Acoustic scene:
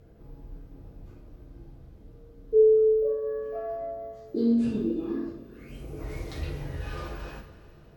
elevator